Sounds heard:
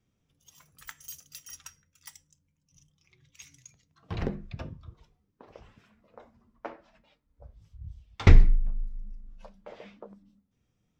door open close, footsteps, keychain